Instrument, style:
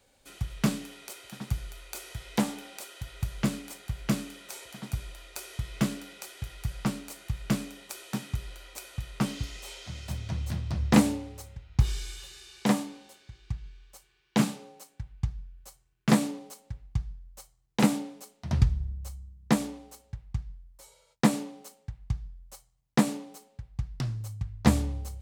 drum kit, rock